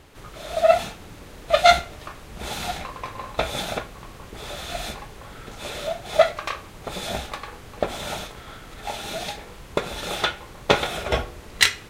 Tap unscrew old fire ext
Tapping on various parts of an old brass fire extinguisher with the handle end of a Stanley knife; then unscrewing the top, removing it, putting it back on and screwing it again. Recorded indoors onto minidisc with ECM-DS70P condenser mic at c. 1m range, unprocessed, some background noise.